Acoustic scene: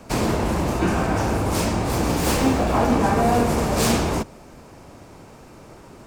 subway station